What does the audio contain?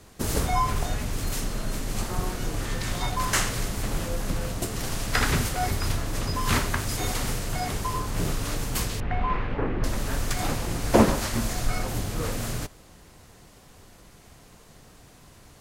cm checkout
Binaural recording made at a South London supermarket, Autumn 2005. Home-made stealth binaural mic/headphones, Sony MZ-R37 Mini-Disc recorder.